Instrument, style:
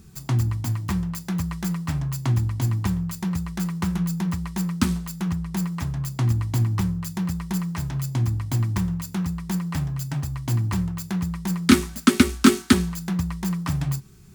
drum kit, latin